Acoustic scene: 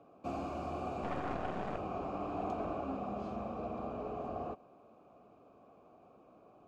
bus